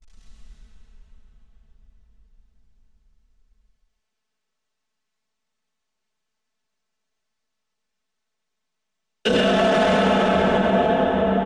Solo Zombie 9
Single groaning zombie. Syncs at 08.24.14.
dead-season, groan, horror, solo, undead, voice